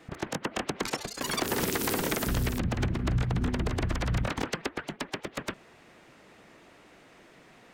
the result of some heavy duty processing in Adobe Audition and Native Instruments Reaktor
loop, industrial, electronic, percussion, noise, dark, sound-design, rhythmic, 2-bars